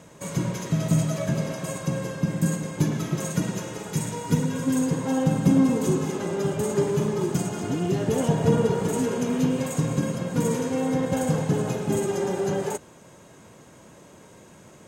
Pakacaping Music 1 - Makassar, Indonesia
Traditional Arab-influenced Pakacaping music recorded in Makassar, Sulawesi (Celebes), Indonesia
akkelong, Arab, Asia, Bahasa, Bugis, Celebes, ethnic, ethno, field-recording, folk, harp, indigenous, Indonesia, instrument, islam, kacaping, lute, Makassar, music, pakacaping, Pakarena, port, singing, stringed, strings, Sulawesi, traders, traditional, vocals